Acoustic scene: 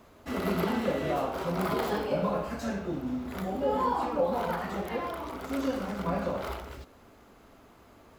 cafe